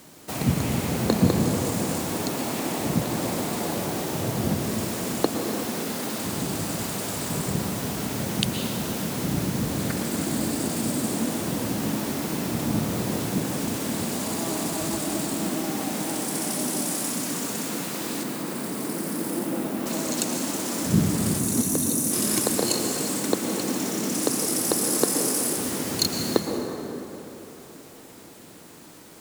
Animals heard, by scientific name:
Chorthippus eisentrauti